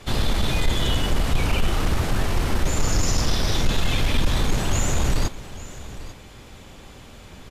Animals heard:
Black-and-white Warbler, Black-capped Chickadee, Red-eyed Vireo, Wood Thrush